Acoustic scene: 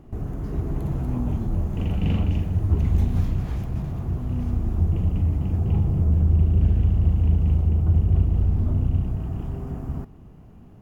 bus